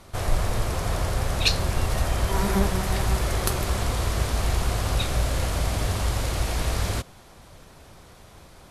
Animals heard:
Red-winged Blackbird